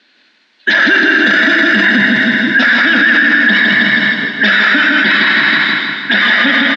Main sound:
cough